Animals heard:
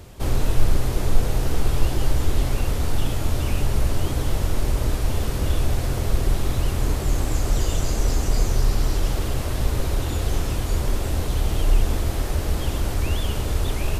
Black-and-white Warbler, Brown Creeper, Nashville Warbler, Scarlet Tanager